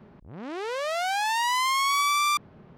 SCIAlrm 8 bit sweep high
8-bit similar sounds generated on Pro Tools from a sawtooth wave signal modulated with some plug-ins
8bit, alarm, alert, beep, computer, robot, scifi, spaceship, synth